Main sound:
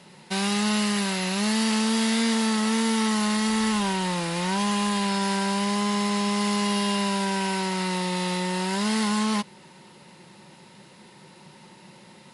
chainsaw